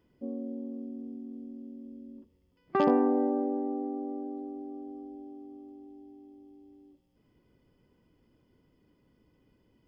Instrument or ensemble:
electric guitar